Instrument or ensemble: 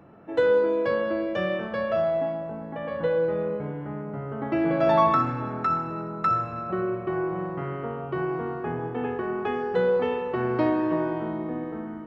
solo piano